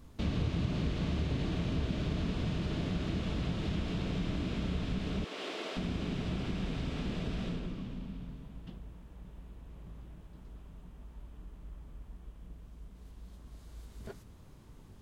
Going through a car wash with two Luhd mics right up against the windscreen, connected to a Zoom H1 recorder.
water, industrial, mechanical, car-wash, carwash, air, machinery